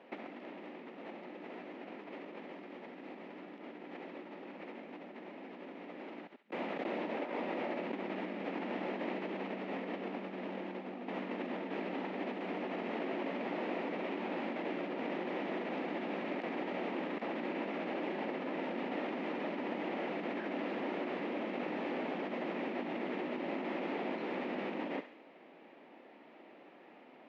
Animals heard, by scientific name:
Chorthippus eisentrauti